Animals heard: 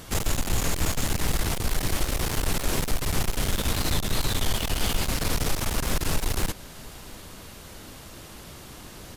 Black-and-white Warbler, Veery